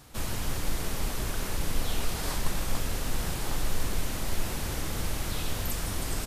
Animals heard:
Blue-headed Vireo